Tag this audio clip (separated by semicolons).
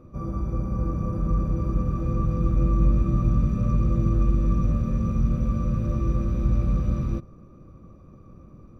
cloudy; pad; space; cinimatic; multisample; soundscape